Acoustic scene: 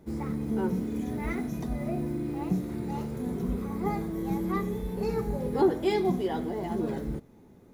crowded indoor